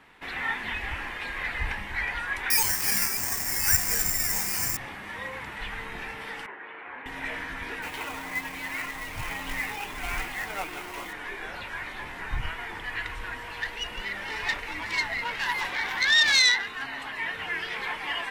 przed cyrkiem
25.04.2010: about 15.00. the Dolna Wilda street, the Jan Pawel II Park (in the center of the city of Poznan/Poland).
recording made in the front of the travelling circus called Arena after the end of the spectacle. people are leaving the circus tent: they speaking, making noises. Some clown are whistling and shouting out that some souvenirs are to collect.
poznan, people, circus, field-recording, center, crowd, park, whistle, poland, voices